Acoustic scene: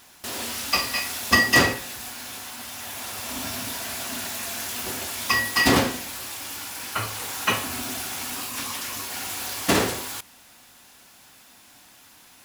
kitchen